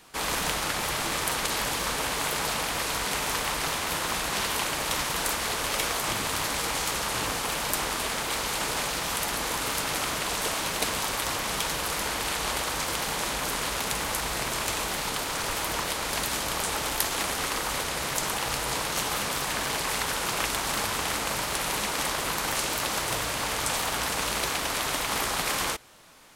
rain slowing down
rain, nature, weather